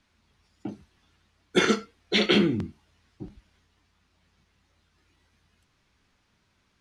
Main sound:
cough